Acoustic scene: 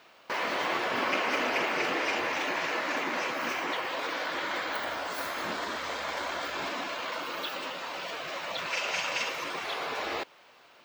residential area